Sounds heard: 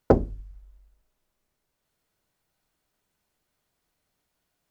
knock, door, domestic sounds and home sounds